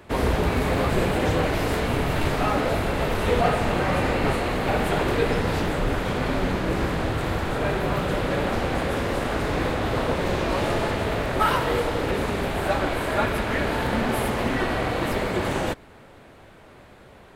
shopping mall sounds
A long walk around one of Berlin`s biggest shopping malls. Lots of people, lots of shopping. Recorded with OKM mics.